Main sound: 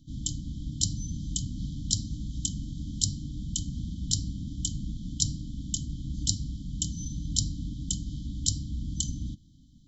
valve